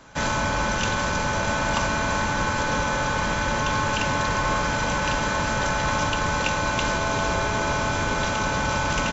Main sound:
pump